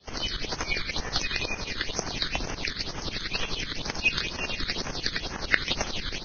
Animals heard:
Iiwi